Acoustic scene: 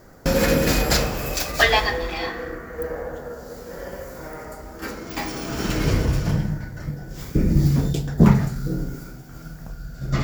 elevator